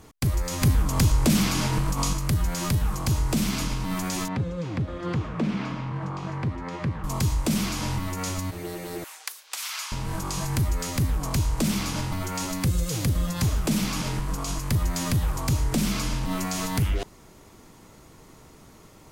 Likrakai Template 01
Here's a few loops from my newest track Likrakai! It will get filthier and filthier....i promise ;)